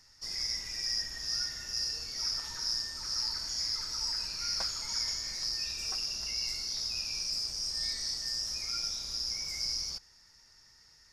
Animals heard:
Amazonian Motmot, Black-faced Antthrush, Collared Trogon, Gray Antbird, Hauxwell's Thrush, Little Tinamou, Thrush-like Wren, White-throated Toucan